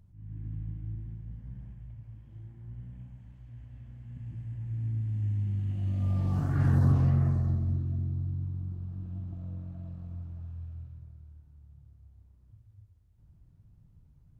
Single Motorcycle Passby
A stereo field-recording of one motorcycle passing by on a tight bend on a narrow country road. Zoom H2 front on-board mics.
motorbike, motorcycle, stereo